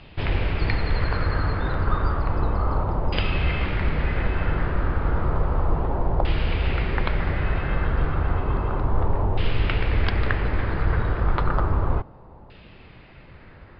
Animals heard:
American Crow, Red-breasted Nuthatch, White-breasted Nuthatch, Winter Wren